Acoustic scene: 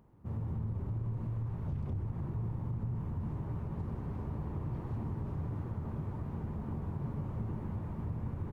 car